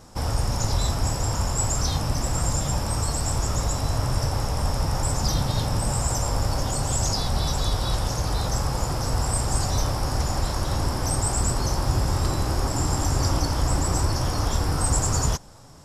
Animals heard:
Black-capped Chickadee